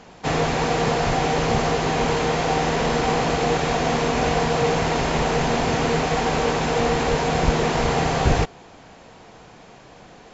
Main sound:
fan